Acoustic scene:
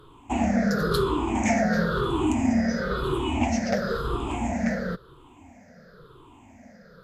crowded indoor